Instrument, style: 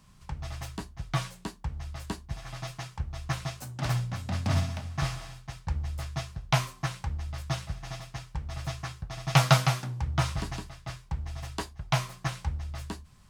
drum kit, latin